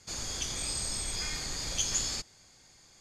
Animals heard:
unidentified bird